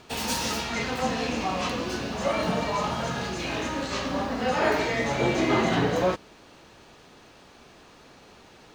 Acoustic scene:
cafe